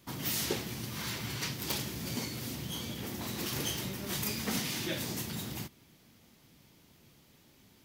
Bustling grocery store checkout
This is a mono recording of a busy checkout section of a supermarket here in the Midwest.
store, busy, supermarket, checkout, grocery, din, shop, cash, register, shopping, cash-register